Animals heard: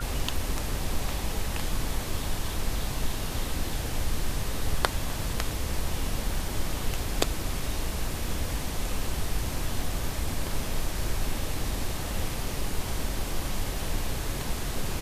Ovenbird